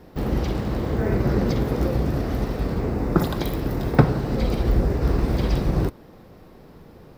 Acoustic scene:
residential area